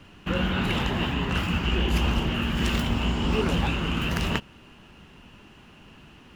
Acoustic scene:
park